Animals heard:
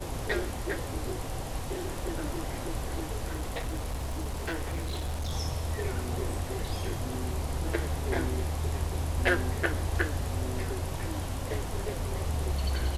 American Robin, Gray Catbird